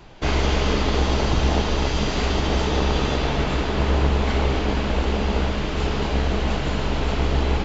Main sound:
fan